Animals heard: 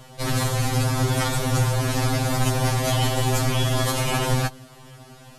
Scarlet Tanager